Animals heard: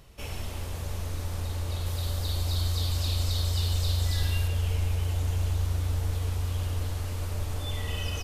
Chestnut-sided Warbler, Ovenbird, Wood Thrush